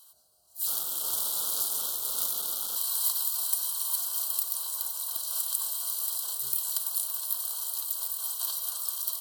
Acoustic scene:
kitchen